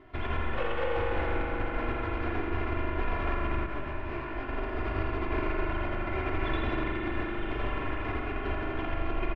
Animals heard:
Black-headed Grosbeak, Orange-crowned Warbler